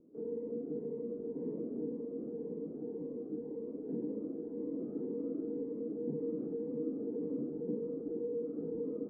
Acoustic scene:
subway